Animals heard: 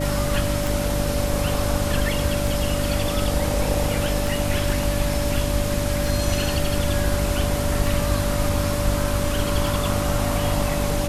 Gray-backed Camaroptera